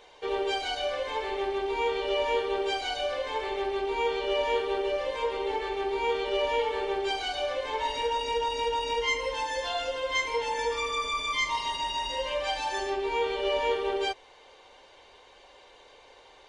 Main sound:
violin